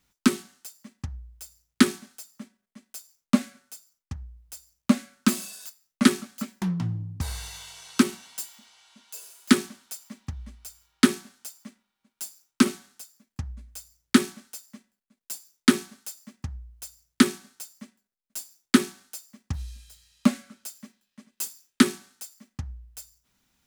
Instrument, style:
drum kit, country